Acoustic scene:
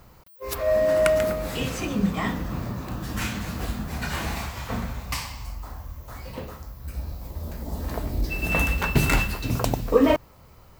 elevator